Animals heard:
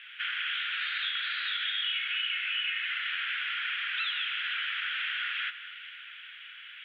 Red-eyed Vireo, Veery, Yellow-bellied Sapsucker